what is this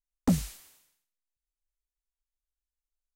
Same as the Punchy Soft Snare (Short), except with more white noise at the tail.